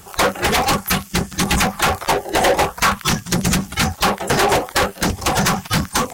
underworld march
a HEAVILY processed tapping on a table sound
processed, beat, experimental